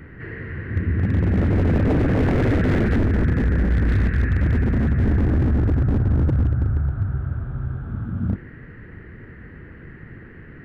starting to better understand these very deep swooshes and film-like sound effects, first time i ever got purple on my waveform! hell yeah. bass. lol.
ambiance, ambience, ambient, atmosphere, bass, breath, dark, deep, delay, drone, echo, effect, electronic, experimental, fx, horror, long-reverb-tail, noise, pad, processed, reverb, sci-fi, sound-design, sound-effect, soundeffect, soundscape, technique, thunder, vocal, voice